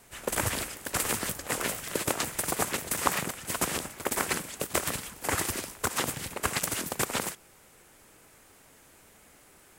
Snowshoeing on hard packed snow.
Two people snowshoeing on hard packed snow, one wearing neoprene snow pants.
File sounds much less compressed when downloaded.
Some intermediate wind sound and distant voices.
Recorded on an Olympus LS7 portable digital recorder.
snowshoes, footsteps, snowshoeing, marching, two-people, hard-pack, soldiers, mountain, field-recording, LS7, couple, hard-packed, walking, winter, snow